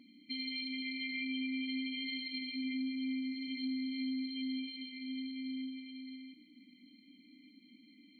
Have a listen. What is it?
metal-ring
a strange magical feeling synthesized sound